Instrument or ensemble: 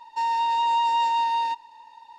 violin